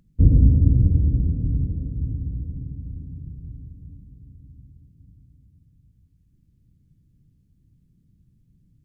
Epic Cinematic Bass Boom. Created from Logic Samples, finished with Echo and Reverb, Sub Bass and some EQ.